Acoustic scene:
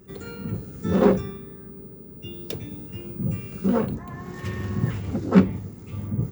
car